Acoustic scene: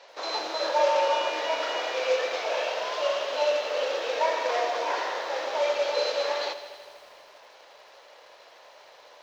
subway station